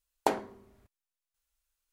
Tuba Percussion - Tom Hi
Substitute high tom sound made by breathing through a tuba. Made as part of the Disquiet Junto 0345, Sample Time.
tuba, high, drums, percussive, percussion, tom